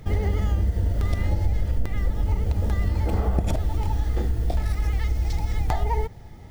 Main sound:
mosquito